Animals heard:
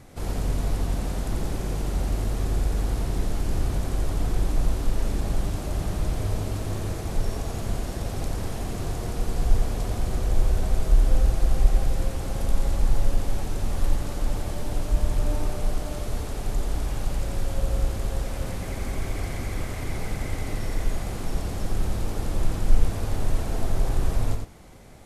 Red-bellied Woodpecker, unidentified bird